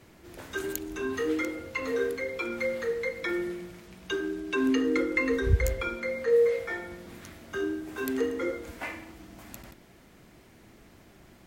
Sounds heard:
phone ringing